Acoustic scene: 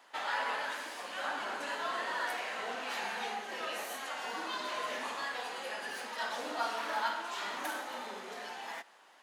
crowded indoor